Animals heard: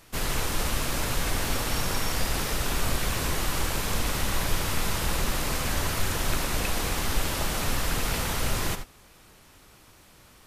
Black-throated Green Warbler